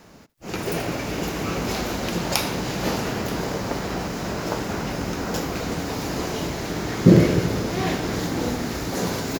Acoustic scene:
subway station